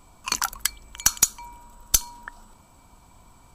ice cracking in a glass (full of punch)